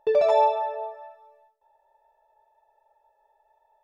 ding dong sound.